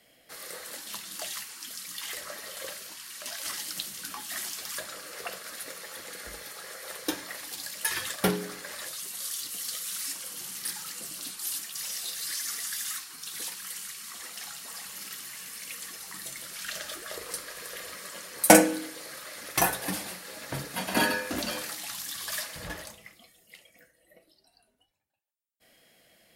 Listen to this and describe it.
Washing dishes.
Thank you!